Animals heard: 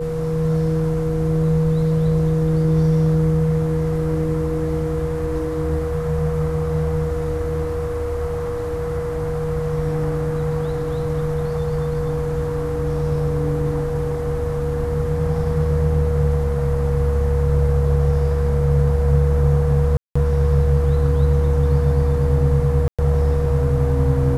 American Goldfinch